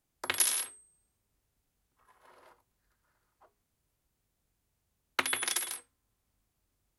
Droping a key on a wooden floor
drop, floor, metal, wood